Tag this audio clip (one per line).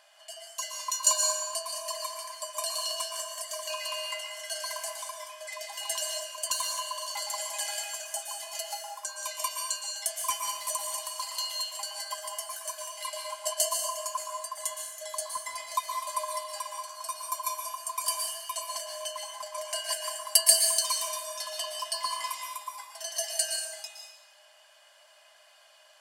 cowbells
countryside
farm
herd
Switzerland
Mountain-cows
mooing
cattle
Swiss-cows
cows
moo
cow
Astbury
pasture